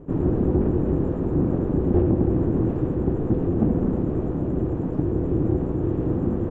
MISC S Fireworks 001
This is a stereo recording of distant fireworks on the 4th of July in Los Angeles. Some partiers' voices, and the occasional helicopter mar the otherwise nice recording.
Recorded with: Audio Technica BP 4025, Sound Devices 702t
battle, boom, cheers, crowds, explosions, fireworks, holiday, impact, july, new-year, war